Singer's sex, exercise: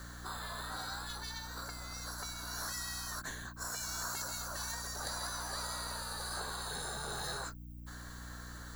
female, scales